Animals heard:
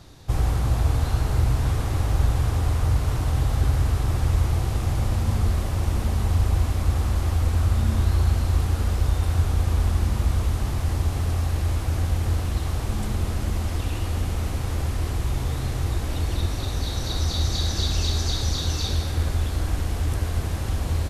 Ovenbird, Red-eyed Vireo